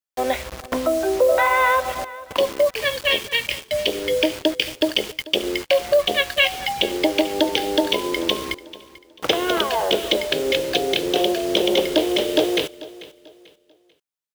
Children's Toy Musical Samples
Samples of children's toys playing different music. 4 Piano, 3 Guitars, 2 Vocals, childlike synths and celestas, and a various other drum beats in different styles.
banjo, celesta, children, guitar, kalimba, kid, low-quality, music, piano, riff, sample, sax, steel, synth, toy, violin, vocals